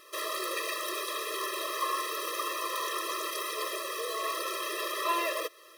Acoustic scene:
park